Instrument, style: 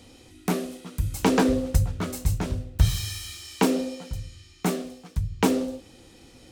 drum kit, funk